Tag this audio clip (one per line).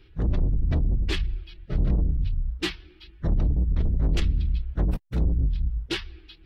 slow
drum
what
beat
music
good
groovy